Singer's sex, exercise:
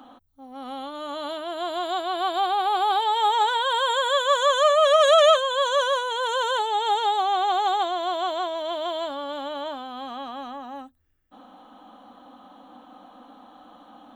female, scales